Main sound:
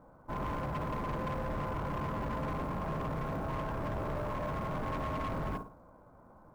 pump